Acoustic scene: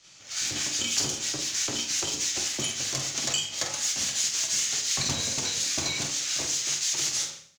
kitchen